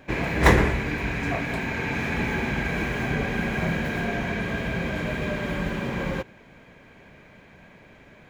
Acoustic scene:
subway